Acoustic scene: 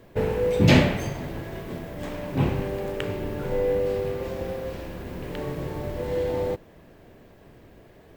elevator